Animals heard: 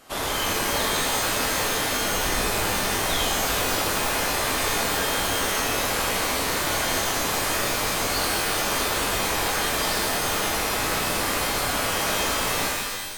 Dusky Flycatcher, Fox Sparrow